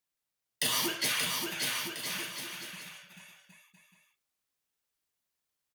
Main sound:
cough